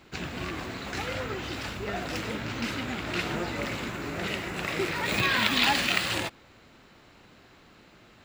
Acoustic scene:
park